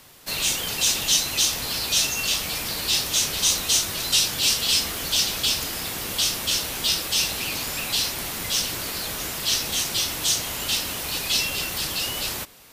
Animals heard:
Mocking Cliff-Chat